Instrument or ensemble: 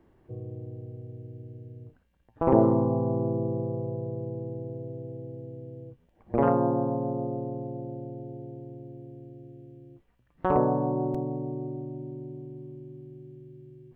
electric guitar